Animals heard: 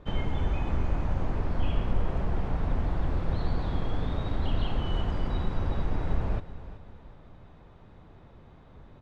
Black-and-white Warbler, Eastern Wood pewee, Hermit Thrush, Ovenbird, Red-eyed Vireo